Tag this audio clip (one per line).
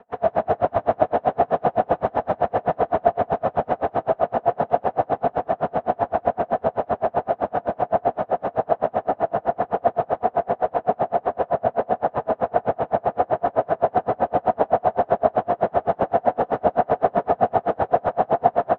ambisonic
trees
leaf
sps200
blumlein
forrest
Soundfield
Sonosax
Wind
harpex